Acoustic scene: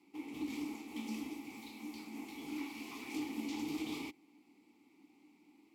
restroom